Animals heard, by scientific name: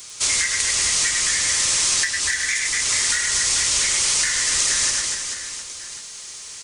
Boana bischoffi